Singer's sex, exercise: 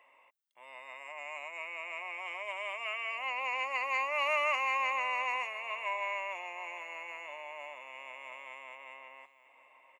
male, scales